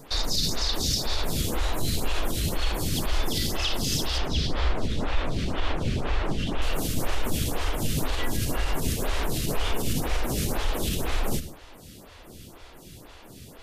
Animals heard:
Black-throated Blue Warbler, Eastern Wood pewee, Ovenbird, Red-eyed Vireo, Wood Thrush